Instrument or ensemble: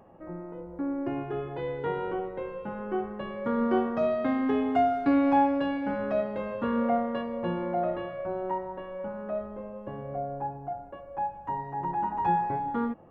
solo piano